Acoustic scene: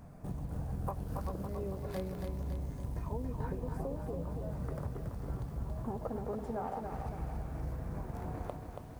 car